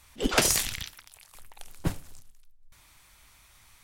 Beheading SFX
beheading, gore, gross, mix, slice